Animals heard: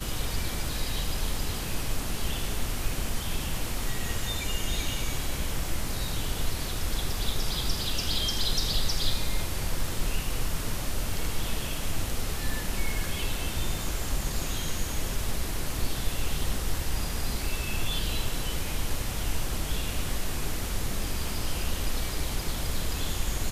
Black-and-white Warbler, Black-throated Green Warbler, Hermit Thrush, Ovenbird, Red-eyed Vireo